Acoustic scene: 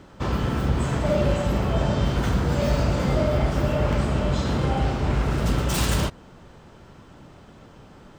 subway station